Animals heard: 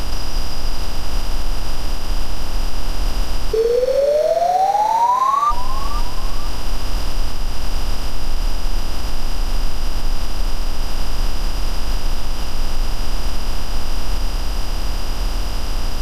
Blue-headed Vireo, Yellow-rumped Warbler